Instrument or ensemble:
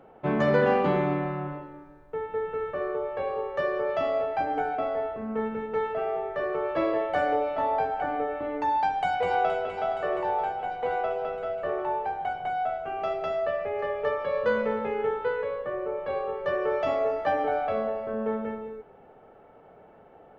solo piano